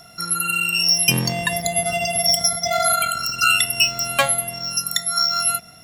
Timex Seq
A rich, complex rhythmic sequence including various synthetic plucked sounds. Sample generated using a Clavia Nord Modular and then processed with software.
Pluck, Pattern